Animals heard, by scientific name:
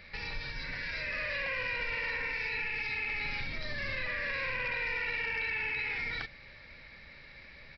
Adenomera diptyx, Physalaemus albonotatus